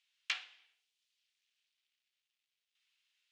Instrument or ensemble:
tom